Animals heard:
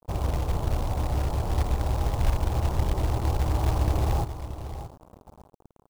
Common Yellowthroat